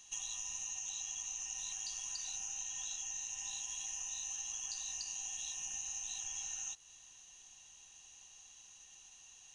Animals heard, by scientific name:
Dendropsophus nanus